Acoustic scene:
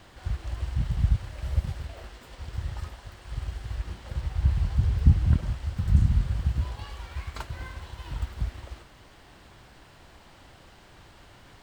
park